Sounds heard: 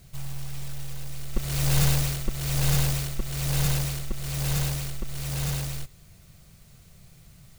piano, keyboard (musical), musical instrument, music